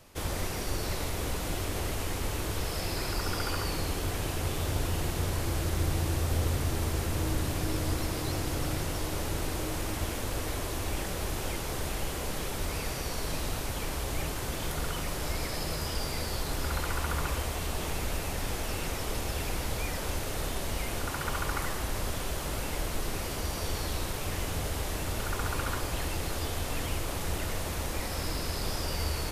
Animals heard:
American Robin, Common Raven, Hermit Warbler, Orange-crowned Warbler